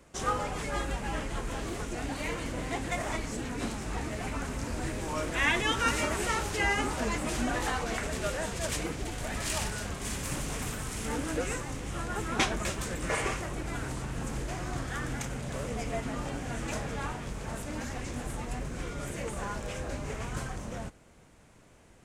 220429 1835 FR FlowerMarket
Flower Market at Nice, France (binaural, please use headset for 3D effects).
The flower market is one of the place you have to visit in Nice. There, you can find flowers, of course, but also vegetables, fruits, perfumes, and many delicious food and traditional products from south-east of France.
Here, I’m walking through the market, to let you hear its typical atmosphere, with sellers, buyers from different countries, and other sounds you would normally hear in a French market.
Recorded in April 2022 with an Olympus LS-P4 and Ohrwurm 3D binaural microphones.
Fade in/out and high pass filter at 60Hz -6dB/oct applied in Audacity.
ambience, atmosphere, binaural, buyers, field-recording, flower-market, France, French, language, market, Nice, outdoor, people, sellers, soundscape, tourists, traditional, typical, vendors, voice